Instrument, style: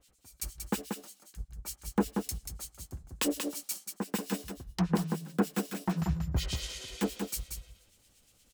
drum kit, rock